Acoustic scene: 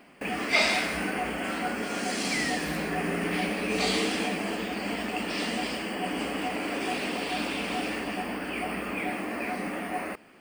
park